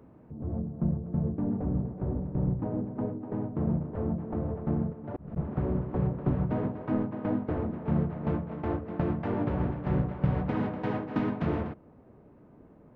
Synth Loop 19
Synth stabs from a sound design session intended for a techno release.
sound, design, experimental, stab, electronic, sample, oneshot, line, music, pack, loop, synth, techno